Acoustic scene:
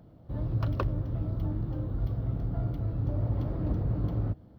car